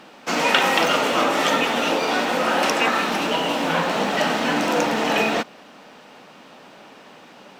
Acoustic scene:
cafe